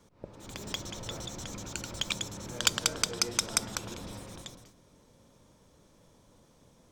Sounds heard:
writing, domestic sounds and home sounds